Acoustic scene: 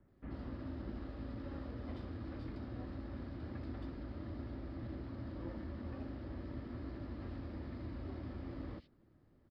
restaurant